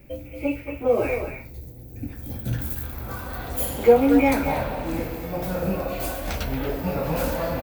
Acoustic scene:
elevator